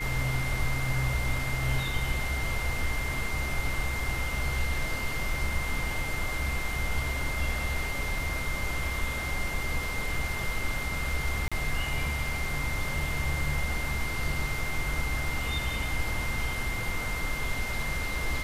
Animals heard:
Ovenbird, Wood Thrush